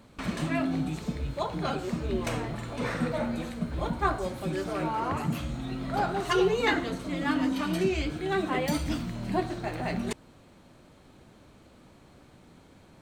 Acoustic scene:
crowded indoor